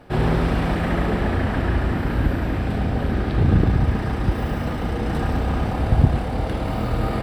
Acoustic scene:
residential area